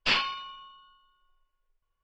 Chinese blade1
blade, China, Chinese, slash, sword